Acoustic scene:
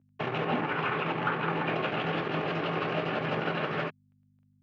restroom